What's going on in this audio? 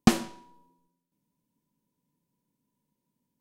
BRZ SNARE 003 - WOH
This sample pack contains real snare drum samples, each of which has two versions. The NOH ("No Overheads") mono version is just the close mics with processing and sometimes plugins. The WOH ("With Overheads") versions add the overhead mics of the kit to this.
These samples were recorded in the studio by five different drummers using several different snare drums in three different tracking rooms. The close mics are mostly a combination of Josephson e22S and Shure SM57 although Sennheiser MD421s, Beyer Dynamic M201s and Audio Technica ATM-250s were also used. Preamps were mainly NPNG and API although Neve, Amek and Millennia Media were also used. Compression was mostly Symetrix 501 and ART Levelar although Drawmer and Focusrite were also used. The overhead mics were mostly Lawson FET47s although Neumann TLM103s, AKG C414s and a C426B were also used.
close, space, live, room, stereo, snare, real, overheads, drum